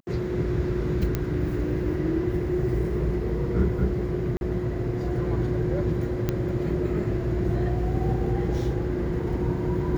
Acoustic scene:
subway